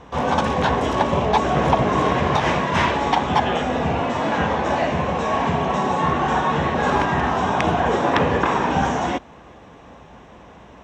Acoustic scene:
cafe